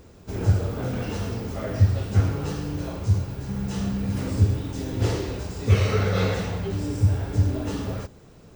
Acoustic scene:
cafe